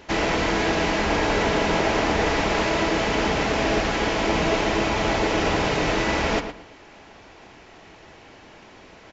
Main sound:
fan